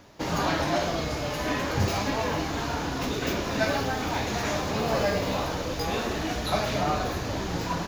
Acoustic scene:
crowded indoor